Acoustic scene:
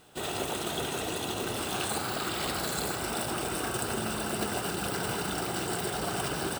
park